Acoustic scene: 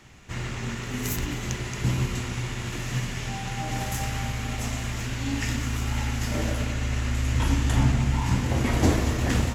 elevator